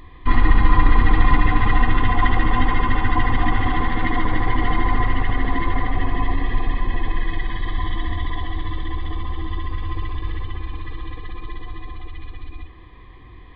long Beastly growl effect
a drawn out growl. Should be good for adding to audio plays or videos. Made by growling into mic then slowing it 75 times in audacity. added some base and treb for effect.
growl, Monster, scary, snarl